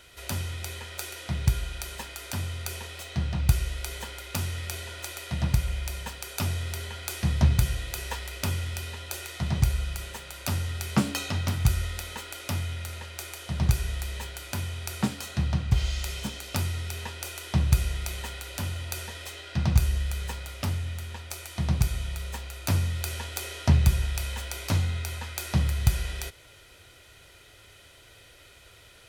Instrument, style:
drum kit, latin